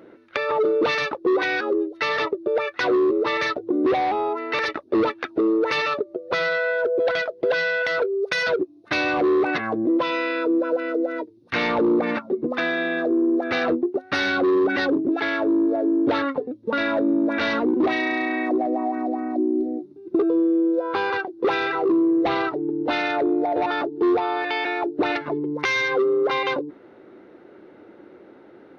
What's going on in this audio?
Wah Wah 4
Easy song, with using guitar effect Wah wah